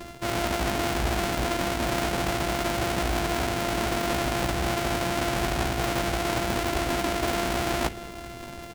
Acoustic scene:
subway